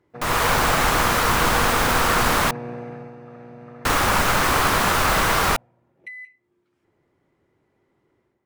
microwave;brrr
buttons, everyday, microwave, power